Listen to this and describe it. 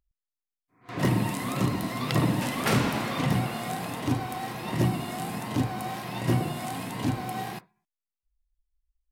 MITSUBISHI IMIEV electric car FRONT WIPERS ext
electric car FRONT WIPERS
WIPERS, FRONT